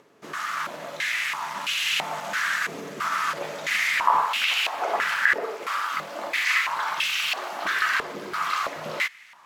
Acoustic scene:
restroom